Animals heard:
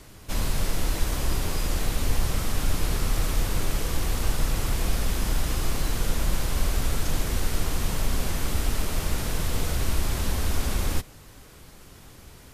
Black-throated Green Warbler